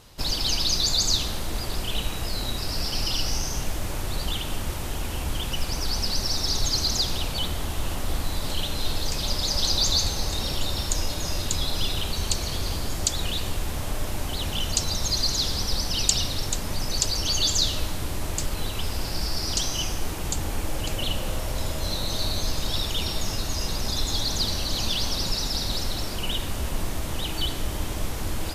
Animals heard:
Black-throated Blue Warbler, Chestnut-sided Warbler, Eastern Chipmunk, Indigo Bunting, Red-eyed Vireo, Yellow-rumped Warbler